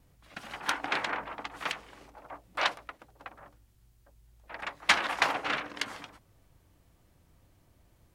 folding paper
The sound of a flip chart turning to the next page. Done several times over.
bond, calendar, chart, flip, flipchart, fold, heavy, large, page, paper, rustle, turn